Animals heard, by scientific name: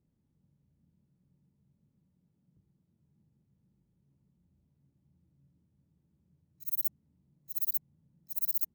Platycleis grisea